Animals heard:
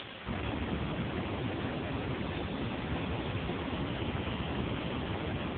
Eastern Wood pewee, Ovenbird, Pine Warbler, Red-breasted Nuthatch